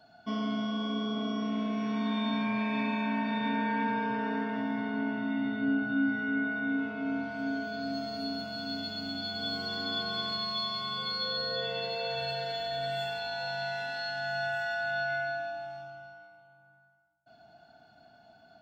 cymbal resonance 7
cymbal processed samples remix
cymbal, percussion, transformation